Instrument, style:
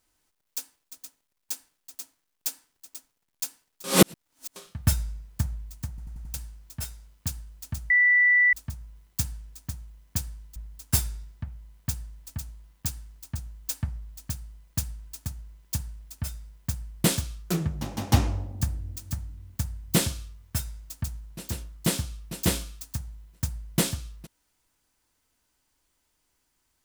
drum kit, jazz